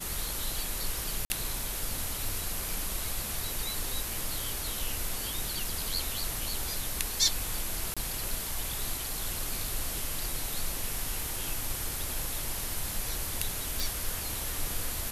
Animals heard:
Eurasian Skylark, Hawaii Amakihi